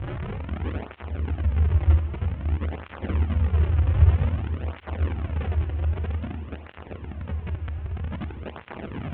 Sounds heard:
thunder, wind, bird, bird vocalization and bird call and bird song, wild animals, animal, thunderstorm